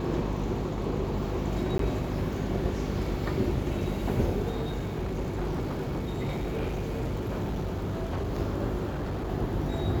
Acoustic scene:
subway station